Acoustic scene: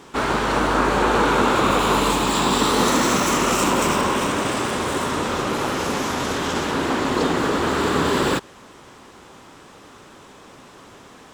street